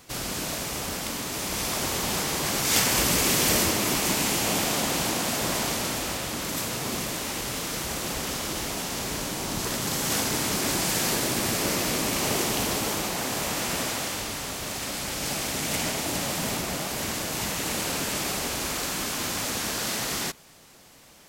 waves beach med4
waves beach medium intensity
beach, medium, waves